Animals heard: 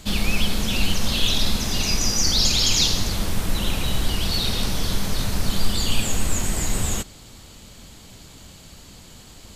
Black-and-white Warbler, Black-throated Blue Warbler, Chestnut-sided Warbler, Ovenbird, Red-eyed Vireo, Scarlet Tanager